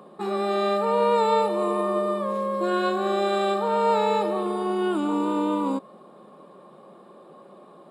Monastery Sounds
An overlay of melodies in a Gregorian-esque way. I thought it sounded like something a group of monks might sing, hence the name.